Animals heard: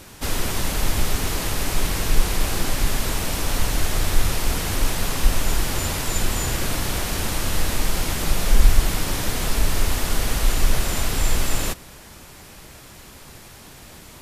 Golden-crowned Kinglet, Red-breasted Nuthatch